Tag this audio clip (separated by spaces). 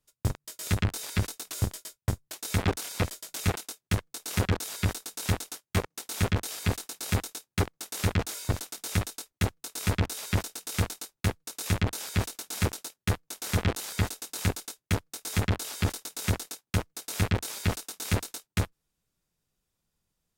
techno one bassline shot